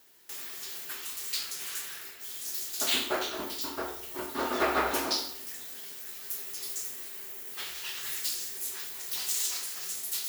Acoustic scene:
restroom